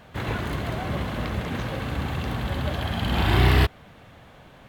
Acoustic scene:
residential area